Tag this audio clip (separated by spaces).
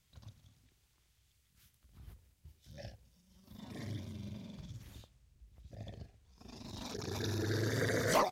perro mascota